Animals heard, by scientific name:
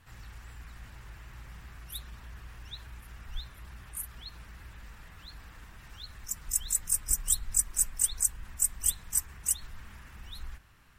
Pholidoptera aptera